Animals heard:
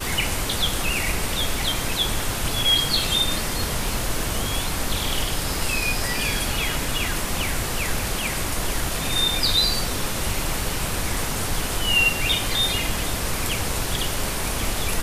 Black-headed Grosbeak, Hermit Thrush, Orange-crowned Warbler